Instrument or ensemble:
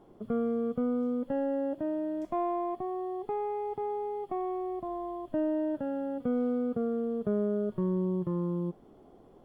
electric guitar